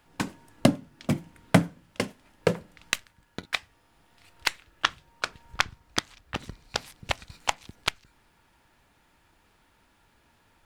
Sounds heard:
run